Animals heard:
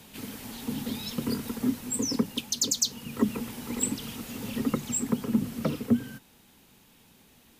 Mariqua Sunbird